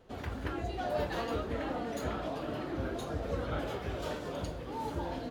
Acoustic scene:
restaurant